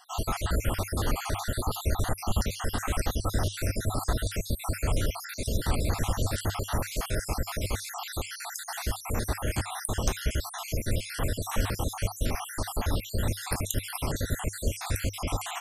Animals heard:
Canada Goose, Downy Woodpecker